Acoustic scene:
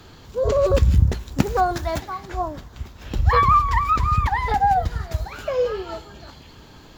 park